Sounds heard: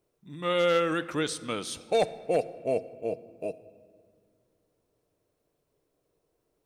human voice